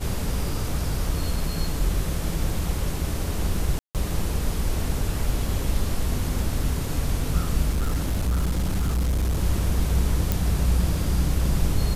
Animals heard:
American Crow, Black-throated Green Warbler